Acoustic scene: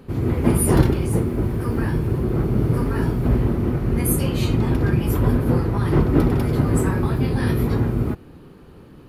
subway